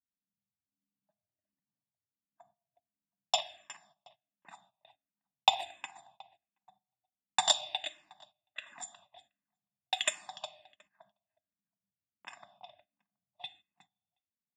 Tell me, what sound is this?
ceramic pot small clay jar lid open close
ceramic, clay, close, jar, lid, open, pot, small